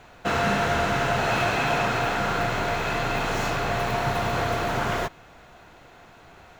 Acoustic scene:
subway